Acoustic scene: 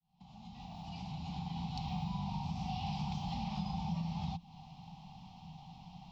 restaurant